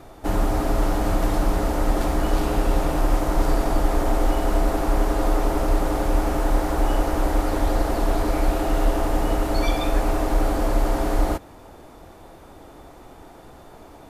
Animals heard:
Blue Jay, Common Yellowthroat